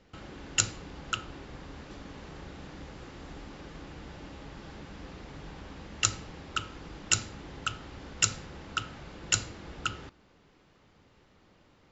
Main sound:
valve